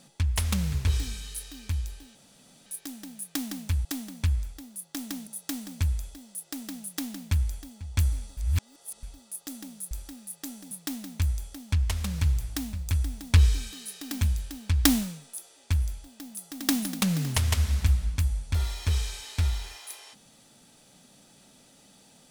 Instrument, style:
drum kit, jazz